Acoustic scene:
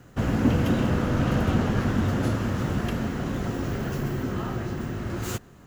bus